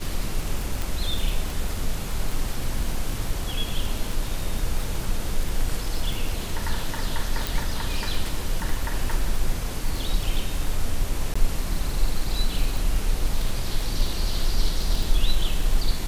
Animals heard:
Black-capped Chickadee, Ovenbird, Pine Warbler, Red-eyed Vireo, Yellow-bellied Sapsucker